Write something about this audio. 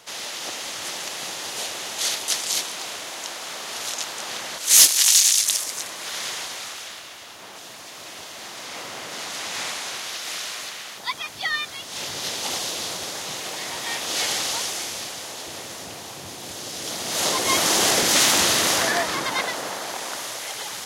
recording on Re Island, in Western France, on a windy day with LEM DO-21B Mic and MZ-N710 MD; wawes, stones, and children playing in background
island, sea, waves, wind